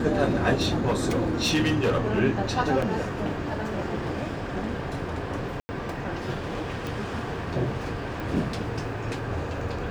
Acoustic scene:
bus